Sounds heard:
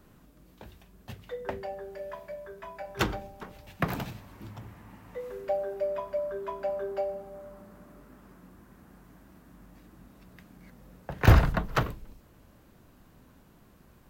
footsteps, phone ringing, window open close